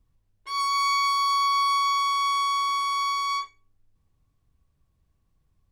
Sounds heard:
bowed string instrument, musical instrument, music